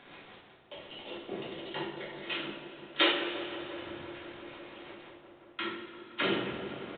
Opening and closing door
sopening and closing a door